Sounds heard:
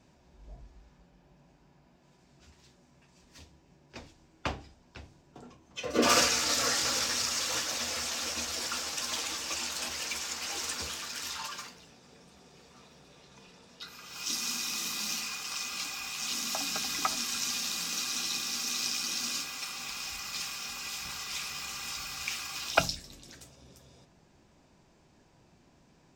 footsteps, running water, toilet flushing